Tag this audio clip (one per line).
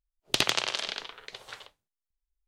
dice
ambient
noise
misc